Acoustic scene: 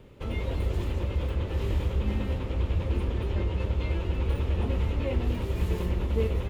bus